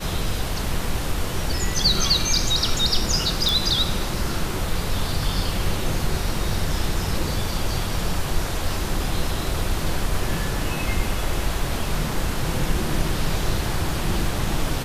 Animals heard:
Hermit Thrush, Indigo Bunting, Mourning Warbler